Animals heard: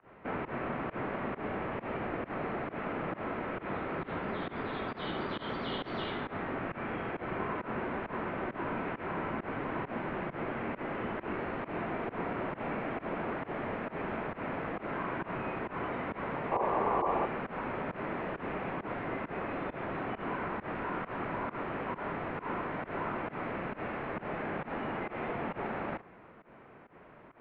American Crow, Hermit Thrush, Ovenbird